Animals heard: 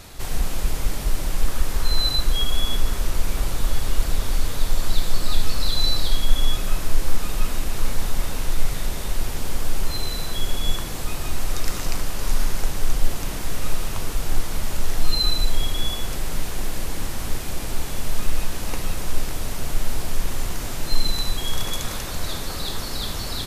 Black-capped Chickadee, Blue Jay, Golden-crowned Kinglet, Ovenbird